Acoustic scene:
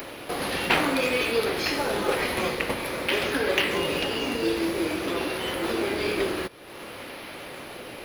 subway station